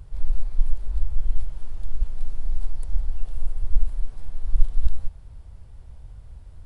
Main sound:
sheep or goat bleat